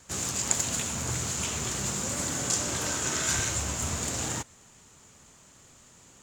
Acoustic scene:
residential area